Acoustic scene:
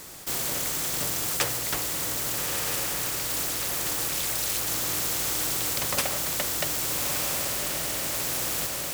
kitchen